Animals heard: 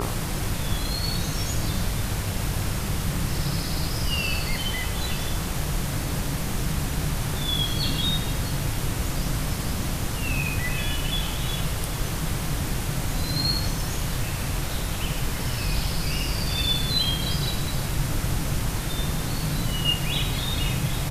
Hermit Thrush, Orange-crowned Warbler